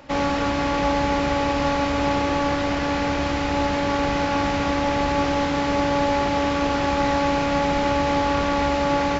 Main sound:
fan